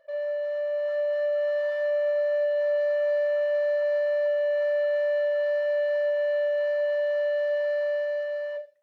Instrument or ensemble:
baroque tenor recorder